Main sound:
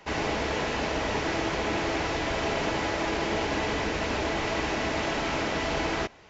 fan